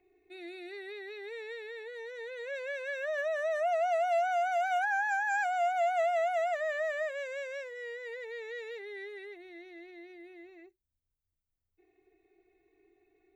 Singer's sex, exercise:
female, scales